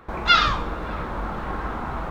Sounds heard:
gull and seagull, bird, wild animals, animal